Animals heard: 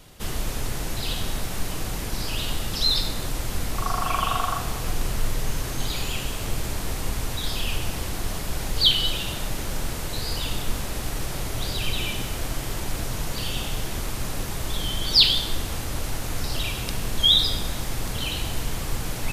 Blue-headed Vireo, Hairy Woodpecker, Red-eyed Vireo, Unknown